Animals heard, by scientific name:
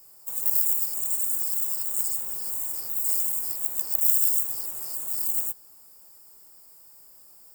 Pseudochorthippus parallelus